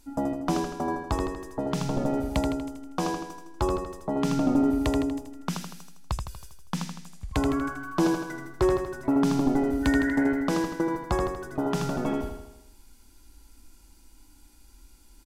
Funk Lead Loop
This is a funky loop I created for a friend for a new vlog. Perhaps to be used for an intro, perhaps to be used for a background filler.
music, underscore, funk, funky, lead, loop, background-music